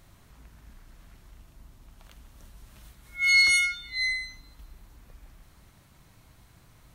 Gate Creak
The creaking of a gate at nighttime. Made using a gate. And darkness.
groan, spooky, eerie, gate, graveyard, horror, gothic, night, creak, hinge, metal